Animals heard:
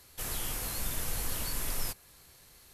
Eurasian Skylark